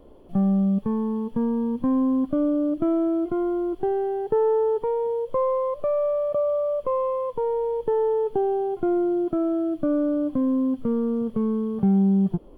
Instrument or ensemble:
electric guitar